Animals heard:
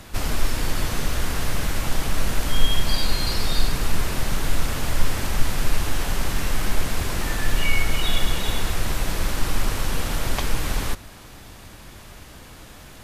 Black-throated Green Warbler, Hermit Thrush